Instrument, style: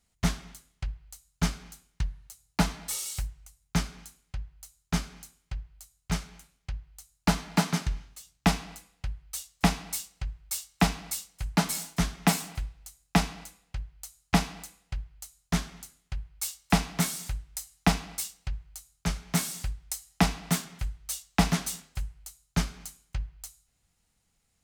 drum kit, rock